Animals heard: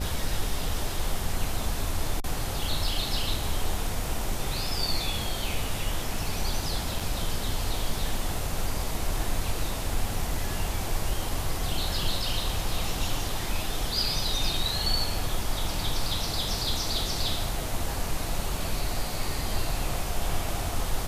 Chestnut-sided Warbler, Eastern Wood pewee, Mourning Warbler, Ovenbird, Pine Warbler, Scarlet Tanager